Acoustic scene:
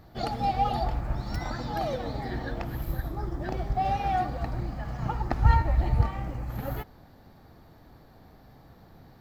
park